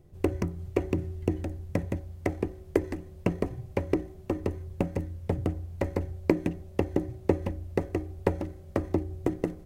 Pounding Tire
Hand hitting top of bike tire--like a horse running
hand, bike, whirr